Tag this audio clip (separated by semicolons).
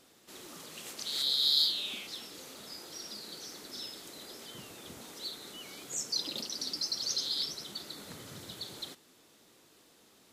background-sound; general-noise; walkers; atmosphere; field-recording; soundscape; people-walking; coastal; atmos; nature; chat; birdsong; ambient; ambiance; ambience; birds